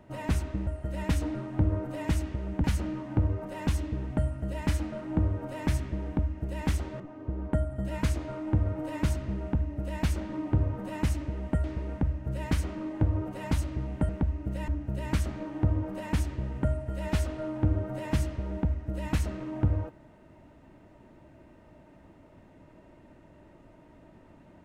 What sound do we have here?
Electronic dance loop 02.
Synths:Ableton live ,Reason,Silenth1.